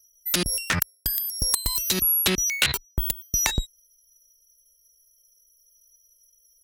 ClickerGroove 125bpm02 LoopCache AbstractPercussion
Abstract Percussion Loop made from field recorded found sounds